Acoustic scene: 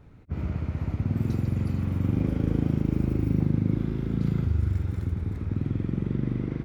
residential area